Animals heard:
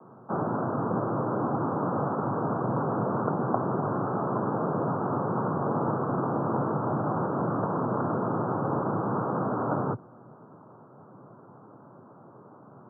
Hauxwell's Thrush